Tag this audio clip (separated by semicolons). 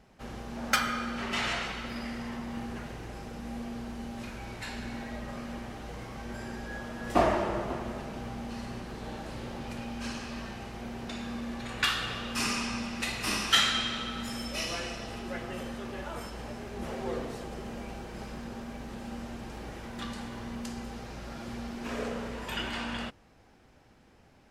gym; lift; sony-ic-recorder; strong